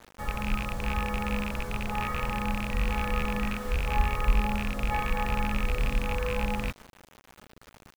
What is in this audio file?
Churchbells near a youthcentre. Not exciting, but still worth recording. Shure WL-183 microphones, FEL preamp into R-09HR recorder.
bells, church, church-bells, field-recording